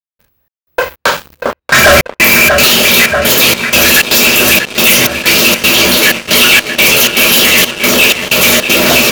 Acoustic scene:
restroom